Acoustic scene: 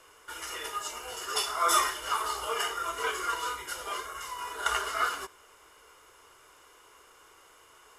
crowded indoor